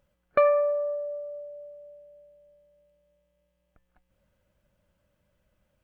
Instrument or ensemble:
electric guitar